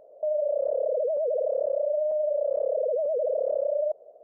Stereo phase effect applied on two sine waves. The result seems to coo.